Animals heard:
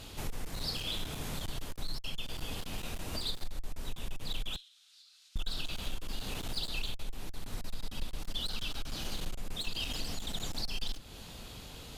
American Crow, Black-and-white Warbler, Chestnut-sided Warbler, Mourning Warbler, Red-eyed Vireo